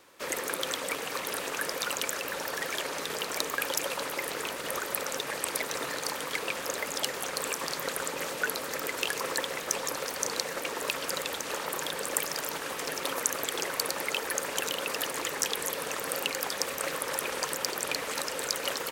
Small river 3
This is a small river that crosses the hills near the town I live in. I recorded this standing real close to the water to catch even the tiniest drops.